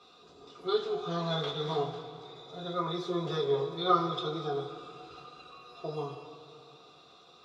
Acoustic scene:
car